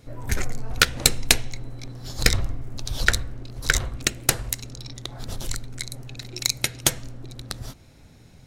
Papaya sound
Counter attendant at a Mexican market cutting a papaya.
cooking, cutting, food, fruit, papaya, prep, skinning